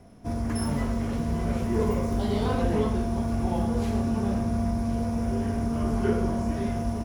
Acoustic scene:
subway station